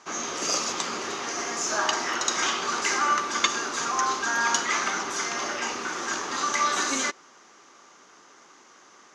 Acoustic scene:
restaurant